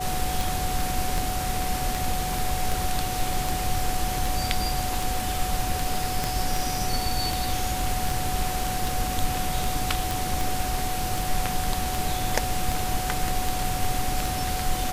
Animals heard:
Black-throated Green Warbler, Blue-headed Vireo